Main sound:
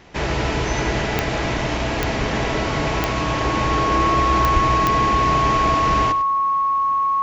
fan